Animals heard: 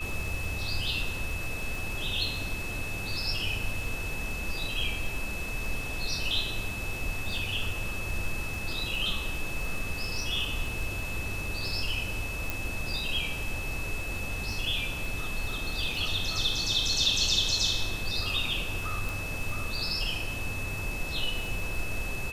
American Crow, Ovenbird, Red-eyed Vireo